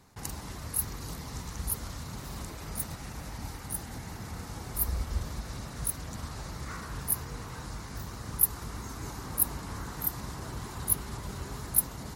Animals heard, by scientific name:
Pholidoptera griseoaptera